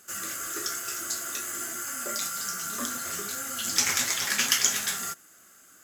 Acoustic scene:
restroom